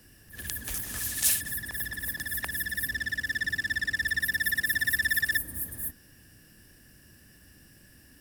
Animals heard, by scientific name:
Oecanthus californicus